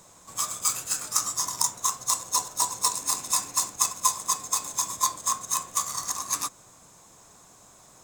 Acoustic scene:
restroom